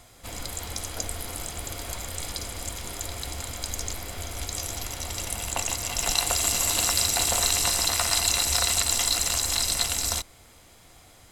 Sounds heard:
frying (food), domestic sounds and home sounds